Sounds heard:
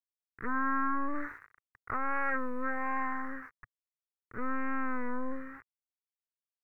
human voice